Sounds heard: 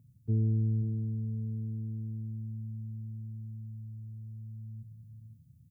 bass guitar, guitar, plucked string instrument, musical instrument, music